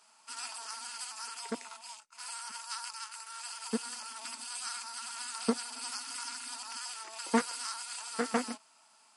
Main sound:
insect buzz